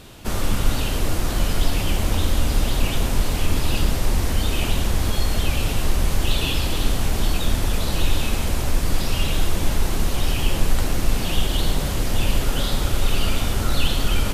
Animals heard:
Red-eyed Vireo